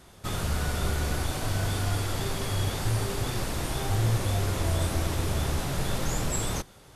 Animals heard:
Chestnut-capped Brushfinch